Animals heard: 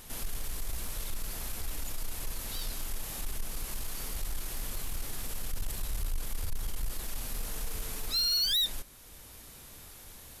Eurasian Skylark, Hawaii Amakihi